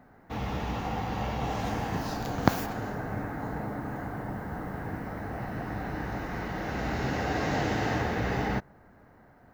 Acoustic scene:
residential area